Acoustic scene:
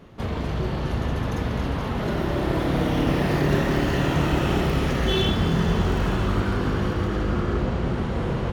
residential area